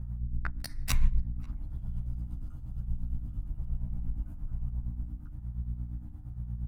Soda Opening
Opening up a can of Sprite. You can hear the carbonation after opening!
bottle, cola, fiz, fizz, decompression, carbonation, coca, sprite, can, pepsi, open, a, crack, sound, Coke